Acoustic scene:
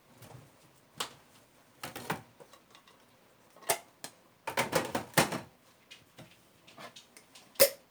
kitchen